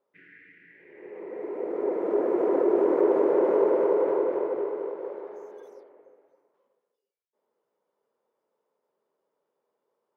layered fx 1
delay, effect, psychedelic, fx